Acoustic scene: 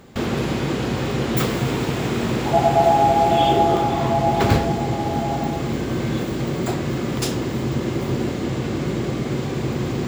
subway